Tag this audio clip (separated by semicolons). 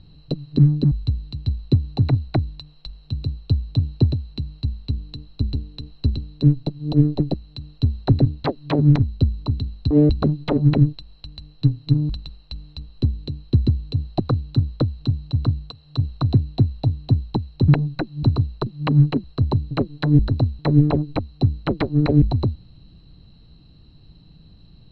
analog; kyiv; synth